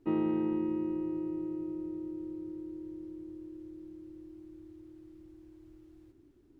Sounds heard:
acoustic guitar, strum, guitar, plucked string instrument, musical instrument, music